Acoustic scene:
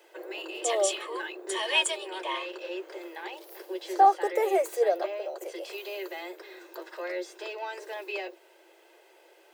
car